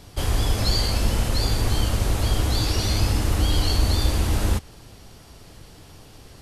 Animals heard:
American Goldfinch